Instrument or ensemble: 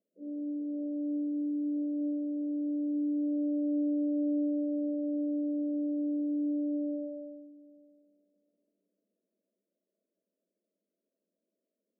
viola